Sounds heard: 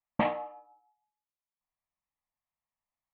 snare drum, drum, percussion, musical instrument, music